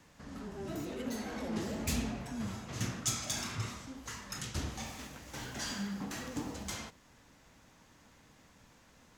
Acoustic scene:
crowded indoor